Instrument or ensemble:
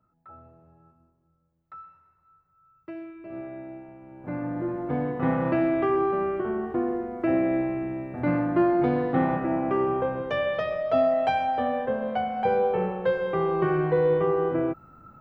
solo piano